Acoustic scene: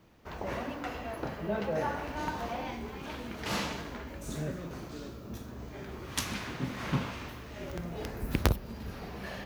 crowded indoor